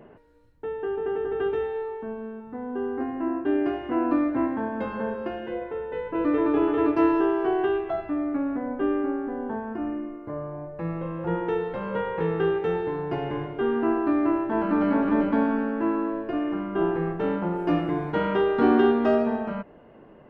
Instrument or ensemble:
solo piano